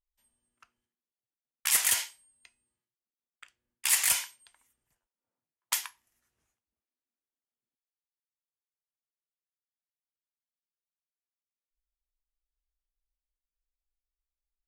mossberg .12 gauge pump
pumping mossberg500 .12 gauge pistol grip pump
chambering, reload, sounds